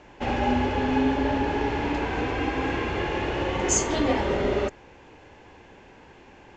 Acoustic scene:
subway